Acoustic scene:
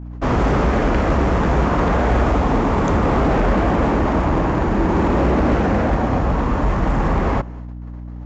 street